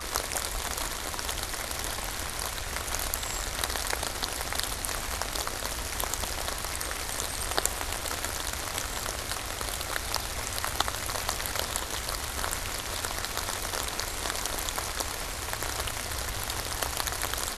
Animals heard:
Brown Creeper